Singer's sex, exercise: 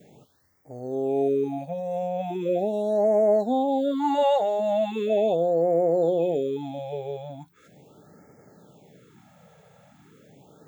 male, arpeggios